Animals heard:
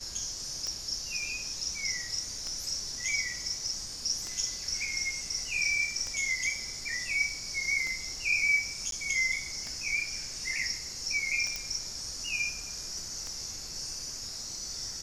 Black-faced Antthrush, Buff-breasted Wren, Hauxwell's Thrush